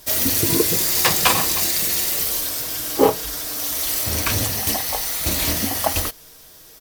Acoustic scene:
kitchen